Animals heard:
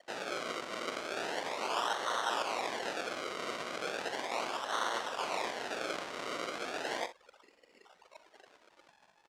Hauxwell's Thrush